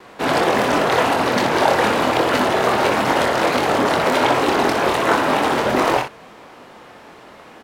Sound of a small river, recorded with the Zoom H4n's stereo microphones